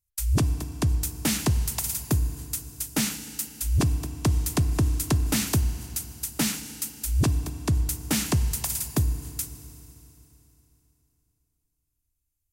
Dubstep Drums #3
Dubstep Drums 140BPM
Drums, 140BPM, Dubstep